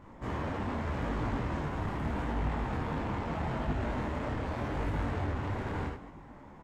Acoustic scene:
residential area